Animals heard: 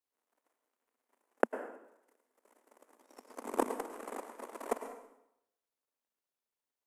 Hawaii Amakihi